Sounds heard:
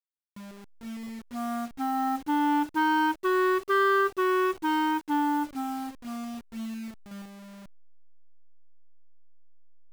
wind instrument and woodwind instrument, musical instrument, music